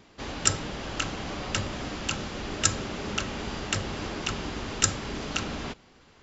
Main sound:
valve